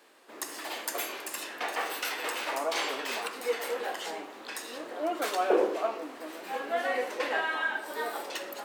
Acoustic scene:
restaurant